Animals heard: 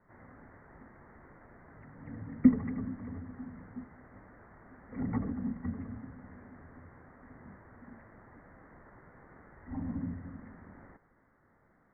Lesser Masked-Weaver